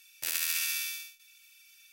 tik delay 04
part of drumkit, based on sine & noise
drums, noise, sine